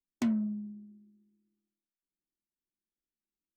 This is an 8" tom drum off the Mapex Mars drumkit, designed to be used in a General MIDI programme 117 (melodic tom) sampler.